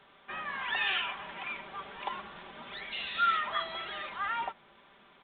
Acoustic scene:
park